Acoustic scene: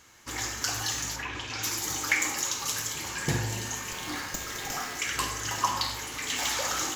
restroom